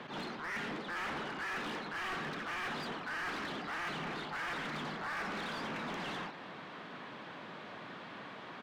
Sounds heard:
bird, wild animals, animal